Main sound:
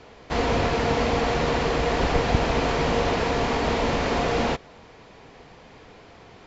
fan